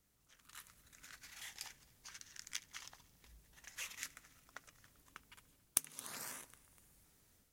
opening the match box and lighting a match
mic-audio, studio